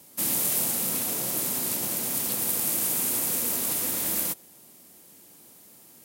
Wheat in the Wind
The sounds of a large wheat field ready for harvest in gentle winds. Audio recorder and microphone placed at base of wheat plants in a row in the middle of the field. Some birds can also be heard occasionally. Summer - Kentucky, USA
amber-waves-of-grain, ambient, birds, blow, crack, cracking, crops, farming, field, field-recording, gentle, nature, snap, snapping, wheat, wind